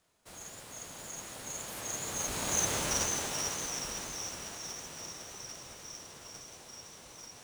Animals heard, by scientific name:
Gryllus pennsylvanicus